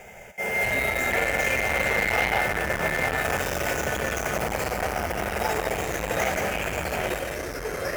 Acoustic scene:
subway station